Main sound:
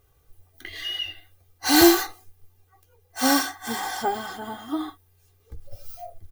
sigh